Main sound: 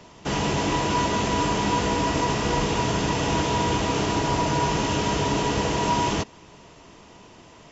fan